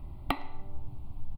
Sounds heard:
bowed string instrument, musical instrument, music